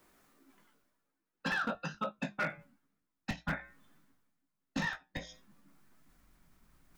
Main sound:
cough